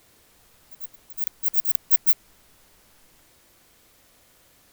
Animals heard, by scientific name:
Odontura stenoxypha